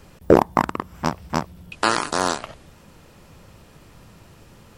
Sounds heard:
fart